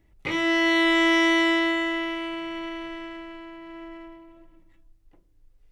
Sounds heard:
bowed string instrument, musical instrument, music